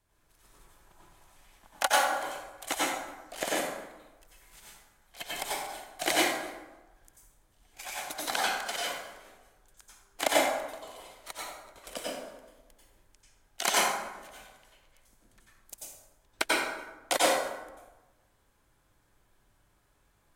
Using a shovel to dig a hole in very dry dirt. Recorded with a Zoom H5.
arid, dig, digging, dirt, dry, earth, field-recording, ground, hole, scraping, shovel, spade